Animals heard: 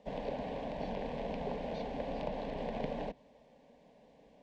Hawaii Amakihi